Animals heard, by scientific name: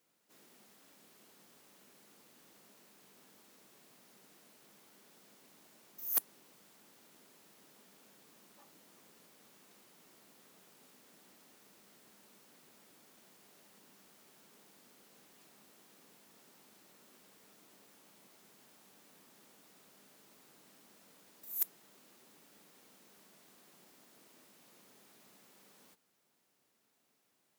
Poecilimon pseudornatus